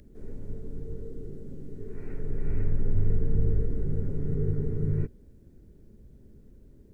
Short horror sound to add tension to a project. Created with a syntheziser and recorded with MagiX studio.
Like it?